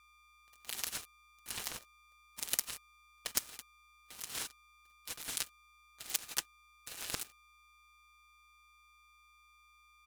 PEPPER MILL - 1
Sound of a pepper mill. Sound recorded with a ZOOM H4N Pro.
Son d’un moulin à poivre. Son enregistré avec un ZOOM H4N Pro.
pepper, seasoning, cook, ginger, kitchen